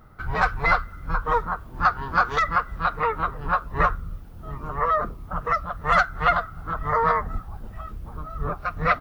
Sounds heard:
fowl, livestock and farm animals and working animals, animal